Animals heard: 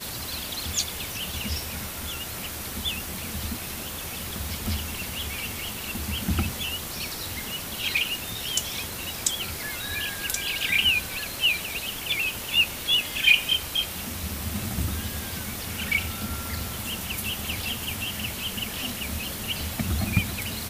Common Bulbul